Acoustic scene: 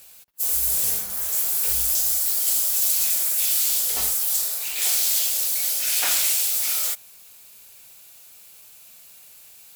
restroom